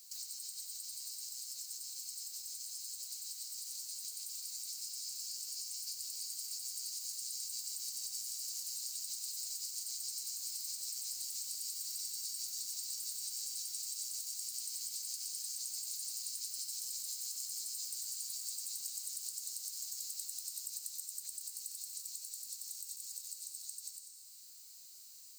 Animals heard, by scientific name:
Euthystira brachyptera